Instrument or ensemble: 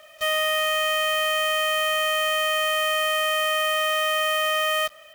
alto saxophone